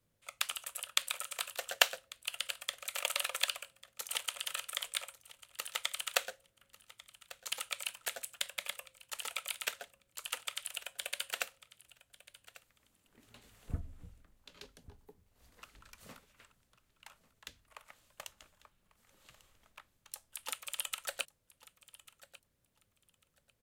Mechanical Keyboard Typing
Mechanical, clacking, fx, computer, foley, stenographer, clicking, laptop, Field-recorder, mechanical-keyboard, typing, type, stenography, click, keyboard